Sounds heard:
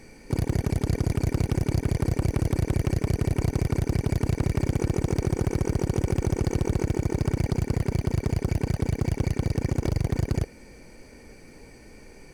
drill, power tool, tools